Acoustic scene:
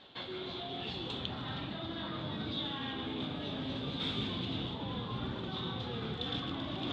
crowded indoor